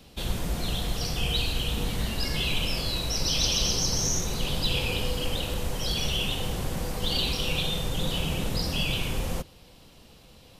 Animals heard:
Black-throated Blue Warbler, Red-eyed Vireo, Wood Thrush